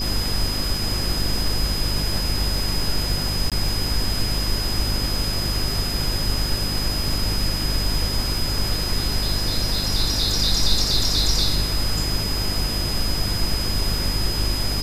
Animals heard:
Ovenbird